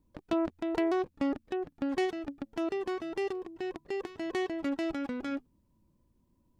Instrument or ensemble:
acoustic guitar